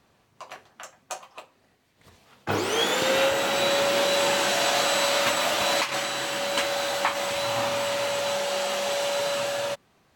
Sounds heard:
light switch, vacuum cleaner